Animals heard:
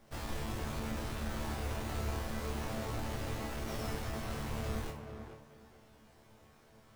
Red-winged Blackbird